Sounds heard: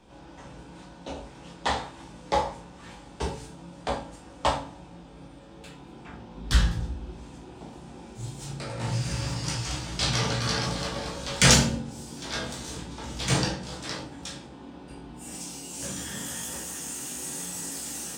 door open close, footsteps, running water